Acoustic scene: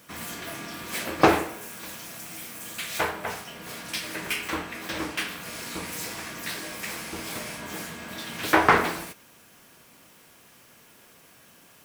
restroom